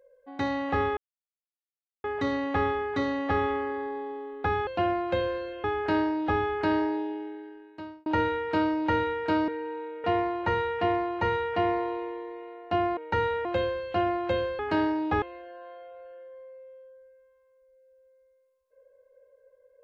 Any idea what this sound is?
Circle Of Fifths starting from Middle C to c